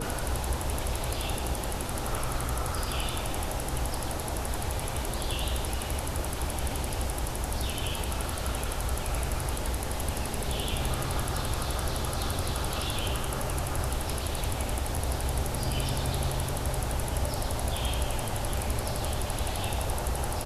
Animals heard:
Canada Goose, Ovenbird, Red-eyed Vireo